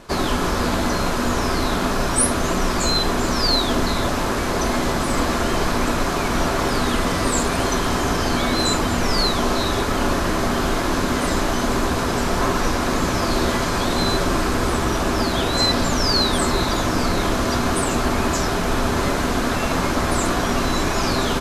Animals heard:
Rufous-collared Sparrow